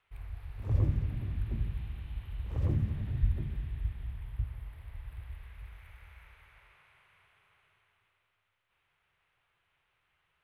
a jellyfish swims in the sea